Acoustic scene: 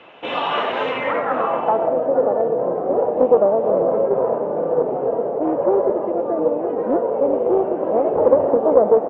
cafe